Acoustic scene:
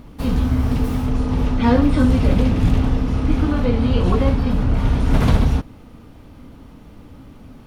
bus